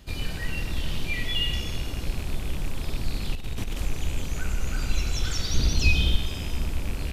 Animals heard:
American Crow, Black-and-white Warbler, Black-capped Chickadee, Chestnut-sided Warbler, Pine Warbler, Red-eyed Vireo, Wood Thrush